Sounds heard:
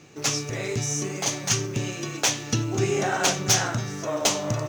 acoustic guitar, drum, human voice, percussion, musical instrument, music, guitar, plucked string instrument